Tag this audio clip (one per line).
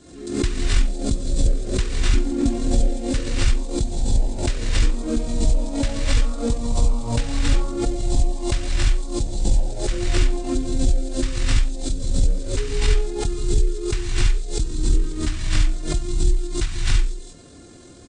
beat
dark
electro
electronic
experimental
loop
retro
synth